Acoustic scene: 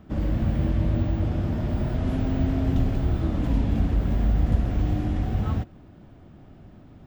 bus